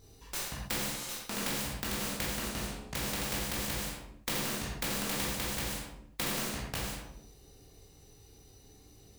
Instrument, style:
drum kit, funk